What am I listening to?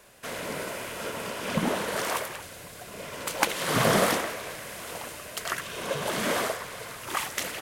Recording taken in November 2011, at a beach in Ilha Grande, Rio de Janeiro, Brazil. Recorded with a Zoom H4n portable recorder.
Sounds of walking and splashing on the water. Maybe some of the splashes can pass off as someone swimming...